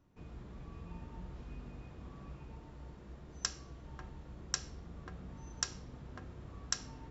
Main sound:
valve